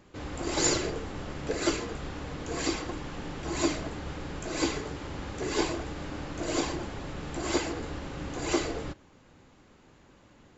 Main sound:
slide rail